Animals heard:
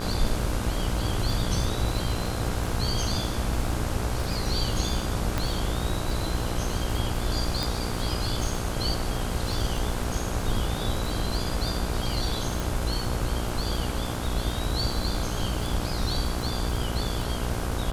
American Goldfinch, Downy Woodpecker, Eastern Wood-Pewee